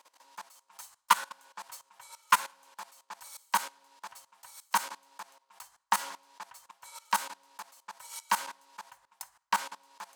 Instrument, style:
drum kit, funk